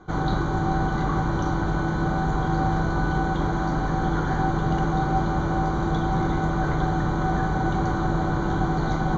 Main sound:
pump